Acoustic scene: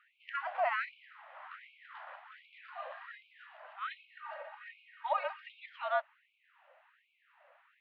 residential area